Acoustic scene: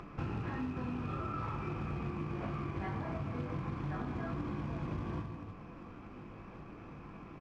subway